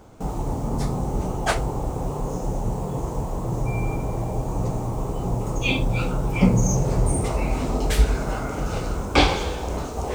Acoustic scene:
elevator